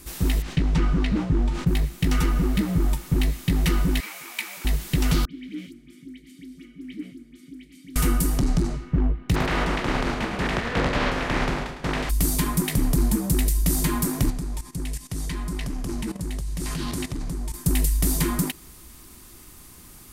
Club Handover
The handover happens in an old warehouse in Vienna.
Operation "Pod zemí" was a success;
none of the partygoers saw the package.
This track uses the following vocal samples:
Although, I'm always interested in hearing new projects using this sample!
bass, beat, club, dance, drum, drum-n-bass, electro, fragment, handover, heavy, industrial, loop, music, techno, underground, warehouse